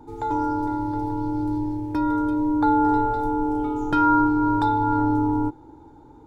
wind chimes birds squirrel
I recorded this at sunrise in a breeze with a digital recorder close the tubular bells of a large wind chime, about 4 to 5 feet, you can hear birds in the background, a squirrel was close by cracking nuts, minimal background noise. Request a loop if you want to use this for meditation.
bells, relaxing, meditation, windchimes, relaxation